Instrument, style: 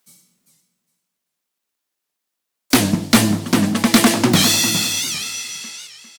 drum kit, hiphop